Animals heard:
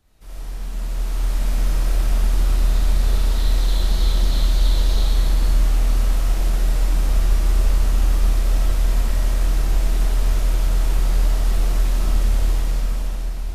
Black-throated Green Warbler, Ovenbird